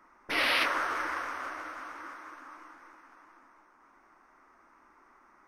EL MAD CAT